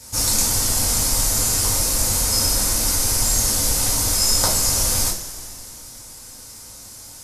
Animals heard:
Black-capped Chickadee, Unknown